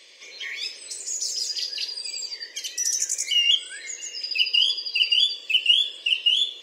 Recorded on a walk close to my home in Essex, UK (furthest distance from home was just under a kilometre). This involved walking through a housing estate then along an unmade path bordered by trees, bushes and close to a meadow.
Birds that can be heard include the following with approximate timings (this list is not exhaustive).
0.00 Blackbird
0.51 Great Tit
1.16 Blackbird Alarm Call
1.30 Blue Tit
1.36 Wren
2.12 Song Thrush
3.37 Robin
4.10 Wood Pigeon and Great Tit
4.25 Blackbird
5.17 Blue Tit
6.42 Great Spotted Woodpecker
7.26 Great Tit
7.52 Chiffchaff
8.41 Blackbird
Other birds that can be heard include pheasant, carrion crow, dunnock, Canada geese in flight and a peacock.
Recorded with parabolic mic attached to a Zoom F6 on 3rd April, 2022.